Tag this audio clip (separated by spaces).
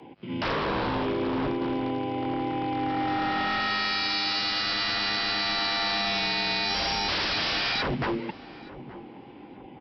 guitar feedback